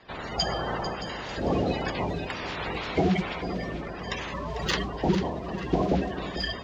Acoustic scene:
restaurant